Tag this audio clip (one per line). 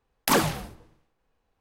Laser
Sci-Fi
Weapon
Space
Gun